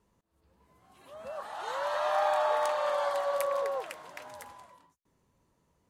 181001 006 crowd cheer
crowd cheer with claps, men's in the middle, girls' laughing at the beginning
crowd, applause, cheering